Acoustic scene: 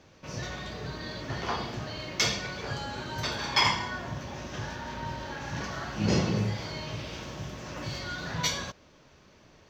crowded indoor